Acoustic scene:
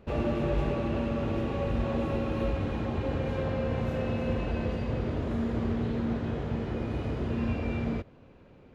subway station